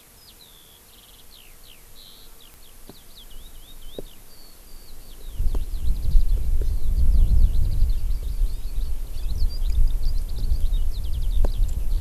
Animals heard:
Eurasian Skylark